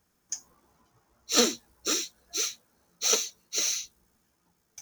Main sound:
sniff